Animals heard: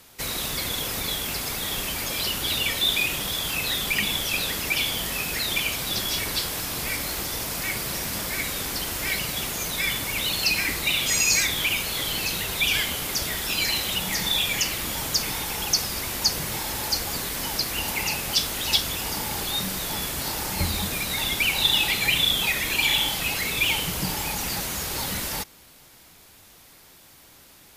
Gray-backed Camaroptera, Mariqua Sunbird, Northern Puffback, Pale White-eye, White-bellied Go-away-bird, White-browed Robin-Chat